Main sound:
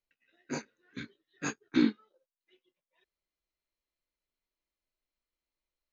throat clearing